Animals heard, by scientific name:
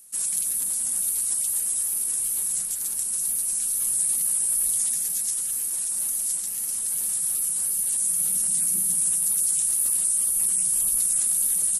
Platypedia putnami